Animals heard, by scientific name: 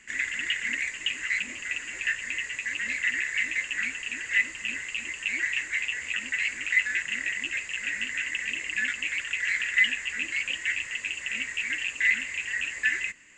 Boana bischoffi, Leptodactylus latrans, Sphaenorhynchus surdus